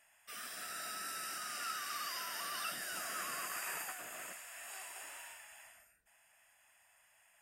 dying monster
creature, Zombie, death, horror